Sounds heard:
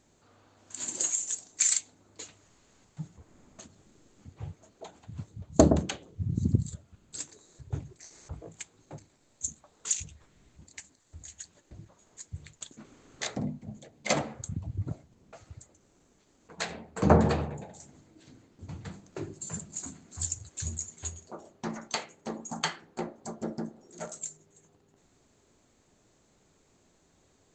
door open close, footsteps, keychain